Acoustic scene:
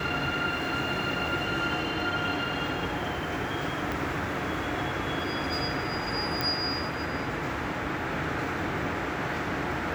subway station